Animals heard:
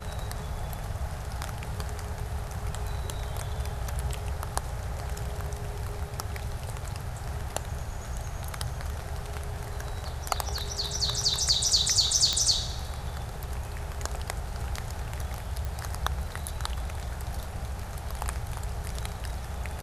Black-capped Chickadee, Downy Woodpecker, Ovenbird